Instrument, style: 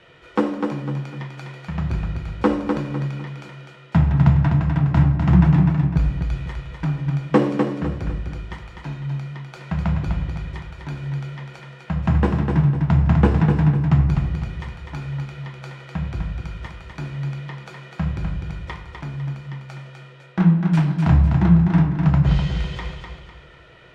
drum kit, latin